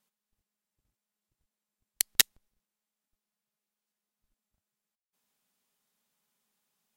cocking dragoon
Audio of a dragoon pistol being cocked. It was probably an Italian copy of an American-made unit. May require some trimming and buffing. I think I recorded this with an AKG Perception 200 using Cool Edit -- and I did it to get my room-mate to leave (after we recorded the sounds of several of his guns and a sword .